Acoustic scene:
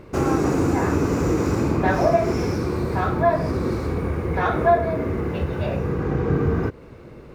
subway